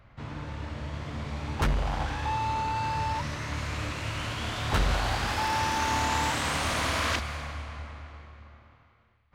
A short intro piece for any science fiction audio piece, Please share any work you do, I would love to hear it